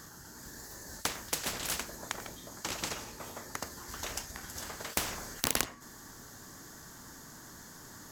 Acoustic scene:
kitchen